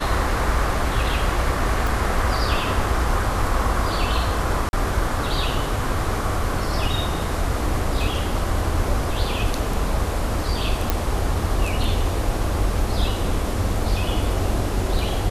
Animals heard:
Red-eyed Vireo